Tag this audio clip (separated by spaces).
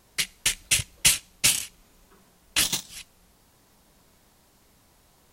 brush hits objects random scrapes taps thumps variable